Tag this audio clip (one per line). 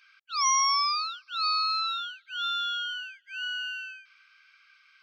vocalization
animal
fauna
alien
sci-fi
synthetic
sound-effect
creature
sfx